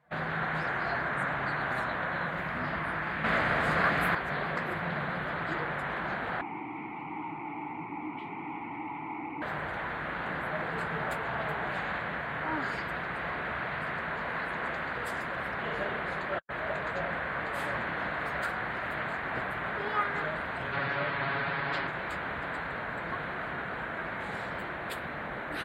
Townhall Tower Hannover
The magnificent New Town Hall was built at the beginning of the 20th
century. From the top one has a brilliant view. To record the town from
above would be brilliant on a day without wind. This is only a short
track. I used my Soundman OKMs and Sharp Minidisk MD-DR 470H.